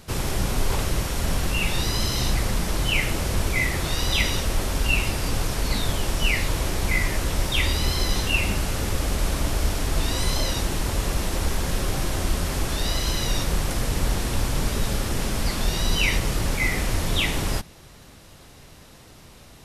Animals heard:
Streaked Saltator, unidentified bird